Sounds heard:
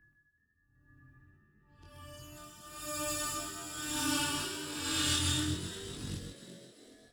screech